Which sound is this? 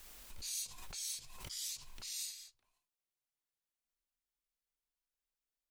Bicycle Pump - Plastic - Repetitive 01
A bicycle pump recorded with a Zoom H6 and a Beyerdynamic MC740.
Gas, Pressure, Pump, Valve